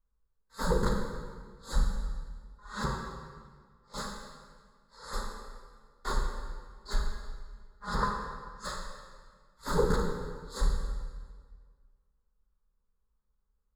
blowgun - pipeblow - dart shotting
Loopable sounds of a blowgun made by me.
blowgun, darts, impact, shot, tube